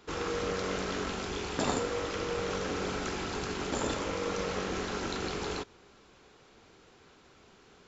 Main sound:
pump